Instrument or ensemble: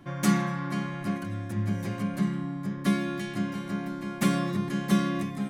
acoustic guitar